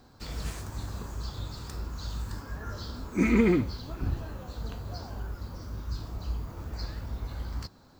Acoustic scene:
park